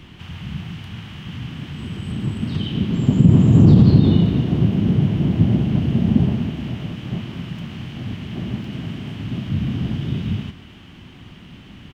Thunder and rain in a valley in germany hesse mai 2018
Silent ambiance with bird calls rolling thunder and upcoming rainfall.
Also raintrops from trees and a nearby house and a short time with a cat meow.
A steam is some meters in the back.
Recorded with the mixpre-3 from Sound Devices and the Sennheiser MKH 8020 stereo pair in a special ortf setup.
Very natural an warm sound.